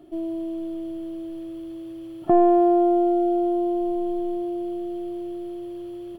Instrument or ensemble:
electric guitar